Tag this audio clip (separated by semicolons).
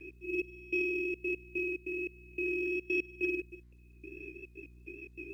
terror; thrill